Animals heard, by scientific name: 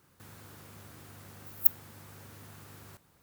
Poecilimon affinis